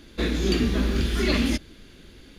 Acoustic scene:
cafe